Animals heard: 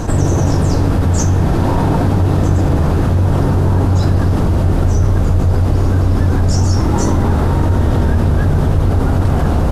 Rufous-capped Warbler